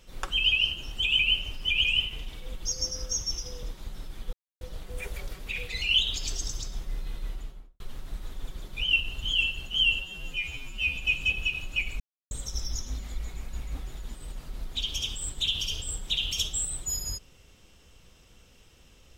blackbird wood pigeon
A blackbird sings in my garden in the long hot English summer of 2006. A wood pigeon can be heard in the background. Minidisc recording.
pigeon, birdsong, atmosphere, wood, bird, ambience, blackbird, field-recording